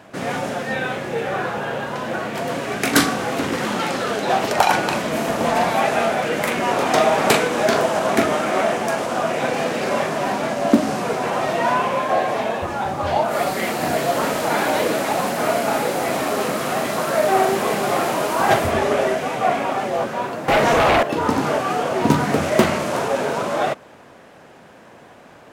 I recorded the sound of making coffee. I textured with the sound of a beach and the voice of people.
Tascam DR-05X
SFX conversion Edited: Adobe + FXs + Textured + Mastered
Music